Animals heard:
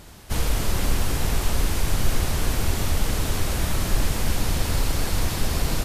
Dark-eyed Junco